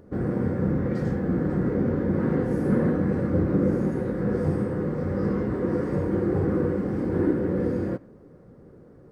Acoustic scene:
subway